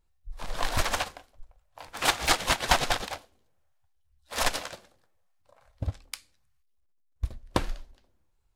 cornflakes package rustle shake fall
flakes package, shaking, rustle, fall
cornflakes, fall, flakes, food, package, shake